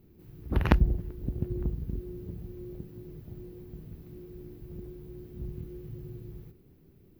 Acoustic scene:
elevator